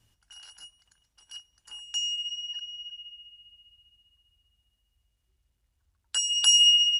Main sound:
bell